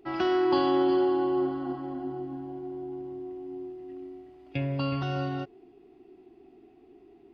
These meanderings have turned into a harmonic hike